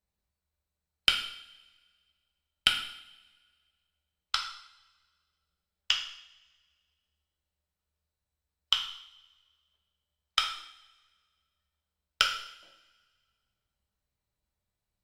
nunchucks wood hit fight punch